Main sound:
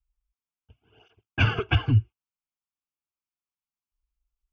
cough